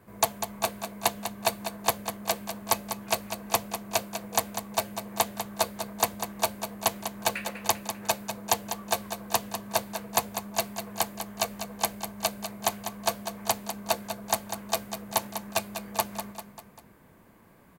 Käkikello, kello, tikitys / Cuckoo clock in a room, ticking
Käkikello, kello käy, tikittää huoneessa.
Paikka/Place: Suomi / Finland / Nummela
Aika/Date: 01.01.1992